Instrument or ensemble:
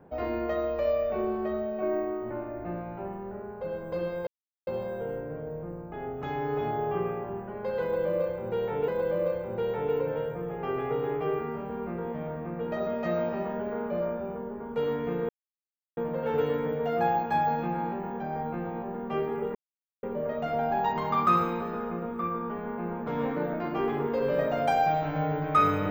solo piano